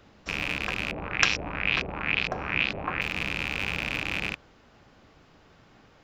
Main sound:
valve